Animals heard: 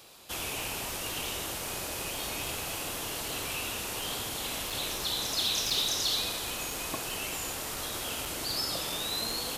Eastern Wood pewee, Ovenbird, Red-eyed Vireo, Tufted Titmouse